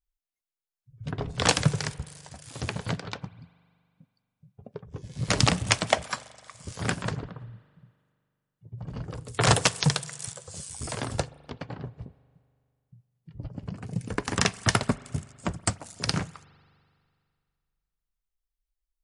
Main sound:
drums